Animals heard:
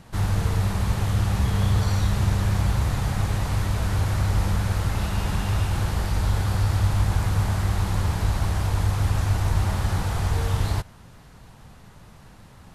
unidentified bird